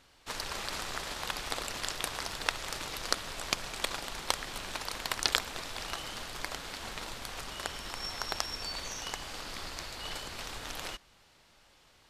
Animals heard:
Black-throated Green Warbler, Pine Warbler, Unknown